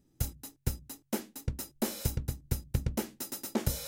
Drum Loop 130 bpm
drums, loop, realistic